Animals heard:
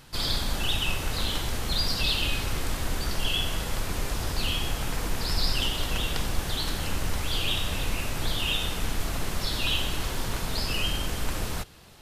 Red-eyed Vireo